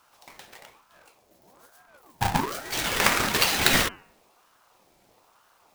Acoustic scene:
restroom